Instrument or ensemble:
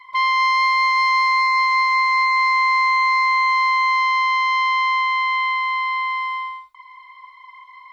oboe